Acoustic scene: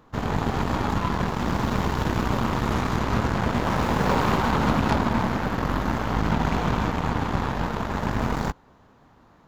street